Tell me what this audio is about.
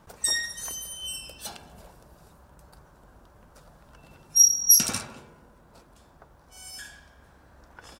Iron door is opened and closed
An iron door of a cemetery in Tyrol is opened and closed wile a woman walked in.